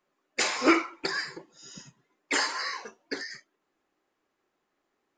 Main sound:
cough